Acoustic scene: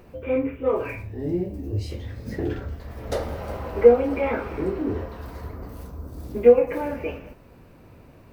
elevator